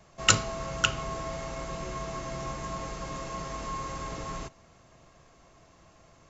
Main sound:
valve